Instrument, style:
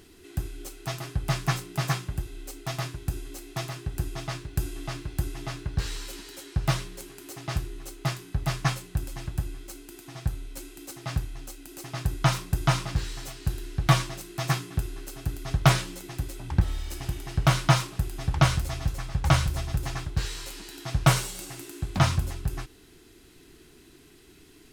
drum kit, jazz